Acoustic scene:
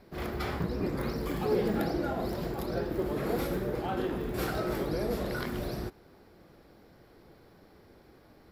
residential area